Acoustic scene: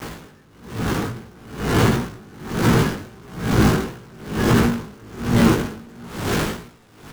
subway